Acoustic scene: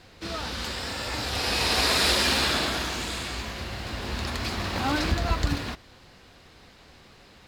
street